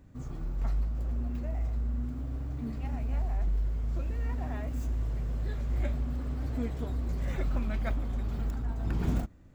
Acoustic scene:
bus